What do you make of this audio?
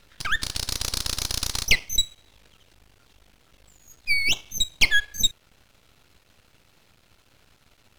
Satakieli laulaa / Nightingale, song, thrush nightingale singing in the morning
Satakielen innokasta laulua aamulla. Taustalla hyvin vaimeita muita lintuja.
Paikka/Place: Suomi / Finland / Parikkala, Siikalahti
Aika/Date: 31.05.1978
Finnish-Broadcasting-Company, Linnut, Nature, Nightingale, Soundfx, Suomi, Tehosteet, Yle